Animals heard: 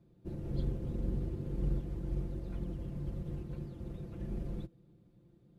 Erckel's Francolin, Eurasian Skylark, Hawaii Amakihi, Warbling White-eye